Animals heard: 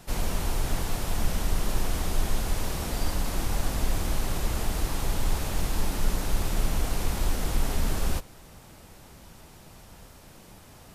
Black-throated Green Warbler